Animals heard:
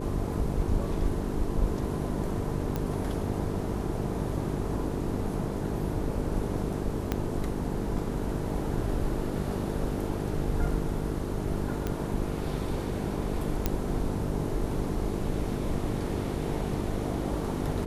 Canada Goose